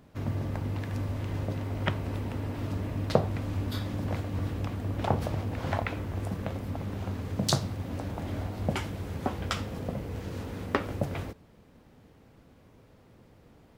THE RATT14 1
Made during the filming of a short movie, so excuse the commandos given in the beginning of the sample. Using a MKH60 and a SoundDevices 744T HD recorder.
potatosack, paperbag